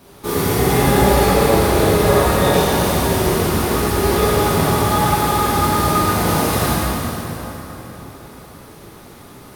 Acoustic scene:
restaurant